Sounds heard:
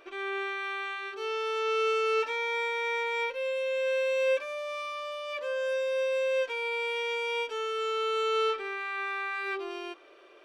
bowed string instrument, musical instrument, music